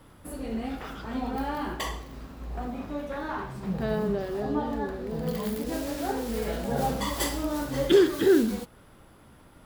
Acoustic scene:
restaurant